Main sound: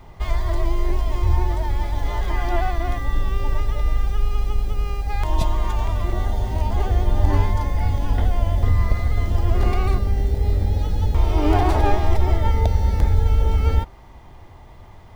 mosquito